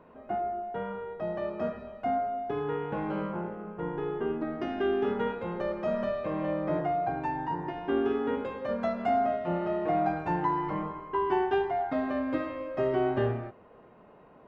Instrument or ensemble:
solo piano